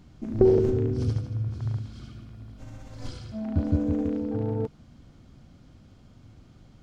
MS-BonPastor norm
Original Soundtrack composed & produced by Sara Fontán & Aalbers recreating a musical soundscape for the neighborhood of Bon Pastor from Barcelona.
Music, OST, Calidoscopi19, SaraFontan, BonPastor, Aalbers, Soundscapes